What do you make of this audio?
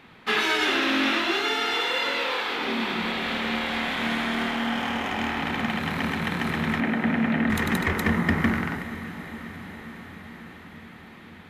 Door of our toilet are really squeaky, recorded at my house in Slovakia